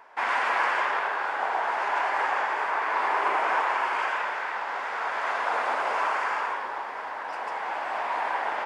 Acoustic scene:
street